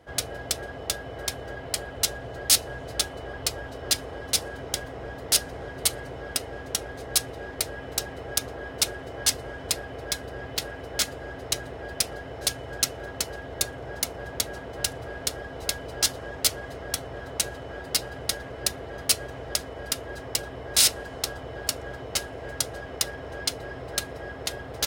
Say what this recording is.
A diesel train flushing out the condensation from a particular valve, as I am told. Sounds like electricity sparking or something. It was quite loud, my gain was set extremely low, enough that I didn't pick up any of the road traffic with cars passing a few feet behind me.
Mic: Audio-Technica AT-875R shotgun mic
Recorder: Tascam DR-40